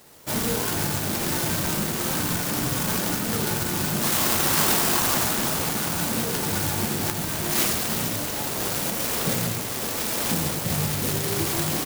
Short segment of a ride on the Music Express on Morey's Pier in Wildwood, NJ recorded with DS-40 and edited in Wavosaur.